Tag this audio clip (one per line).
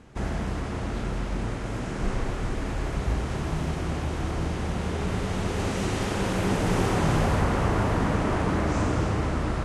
parking
morning
garage
traffic